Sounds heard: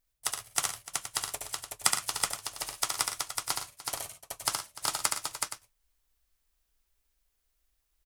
typewriter, typing, domestic sounds and home sounds